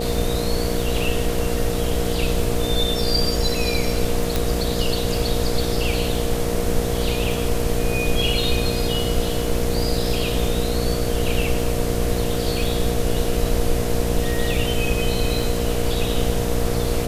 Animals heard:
Eastern Wood pewee, Hermit Thrush, Ovenbird, Red-eyed Vireo